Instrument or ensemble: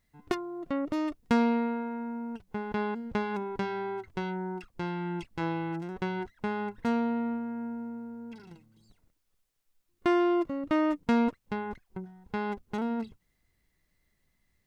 acoustic guitar